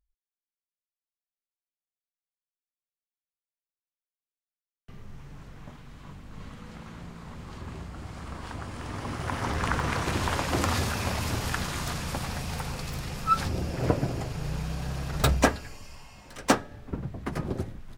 auto car pull up on gravel, door open close, trunk open close various
auto, car, pull, trunk